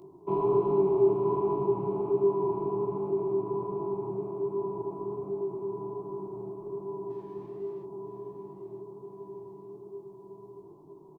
Title Bang ( Steel )
Used for title graphics.
I have decided to make this freely available under the
Created using Adobe Audition.
title, effects, special, title-graphics, intro, graphics, title-bang, clang, graphic-effects, special-effects, audio-effects, intro-title, metal, steel, bang, title-intro